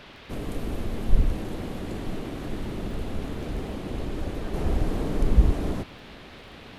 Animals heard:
Canada Goose